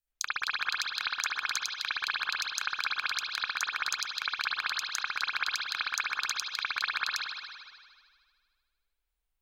Random Beat Loop 1
I created these Drum Beat/loops using Audacity.